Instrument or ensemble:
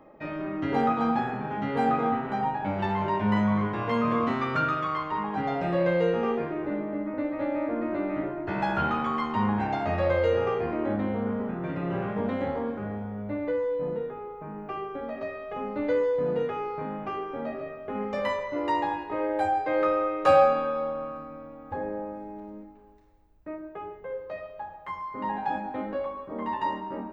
solo piano